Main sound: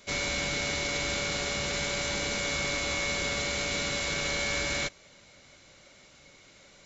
pump